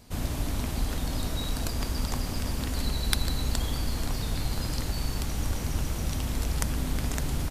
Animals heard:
Winter Wren